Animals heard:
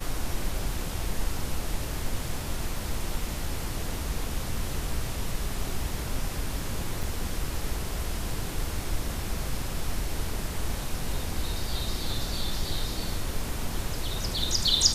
Ovenbird